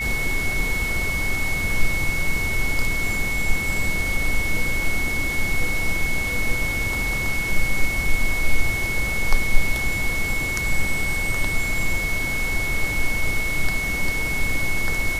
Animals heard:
Golden-crowned Kinglet